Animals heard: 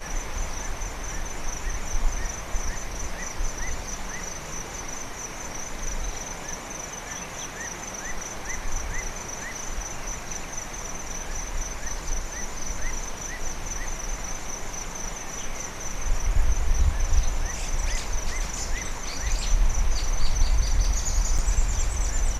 White-browed Sparrow-Weaver